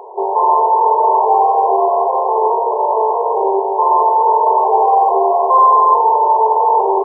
Press Start (1)
title, select, game, 8bit, computer, screen, start, retro, chiptune, videogame, beep, arcade